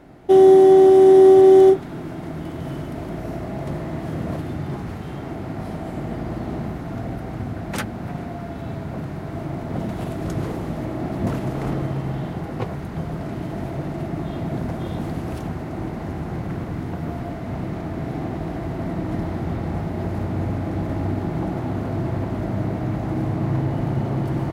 Car interior traffic 1
Sounds recorded from roads of Mumbai.